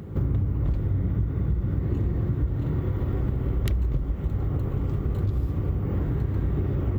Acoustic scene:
car